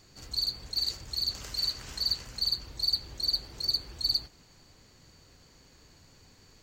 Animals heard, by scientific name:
Gryllus pennsylvanicus